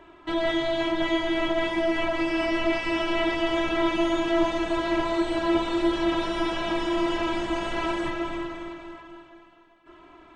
THE REAL VIRUS 07 - GIGANTIC - E5
Big full pad sound. Nice evolution within the sound. All done on my Virus TI. Sequencing done within Cubase 5, audio editing within Wavelab 6.
pad, multisample